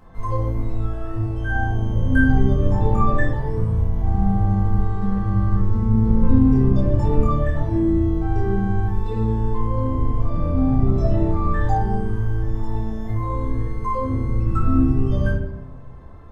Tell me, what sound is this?
psc puredata toii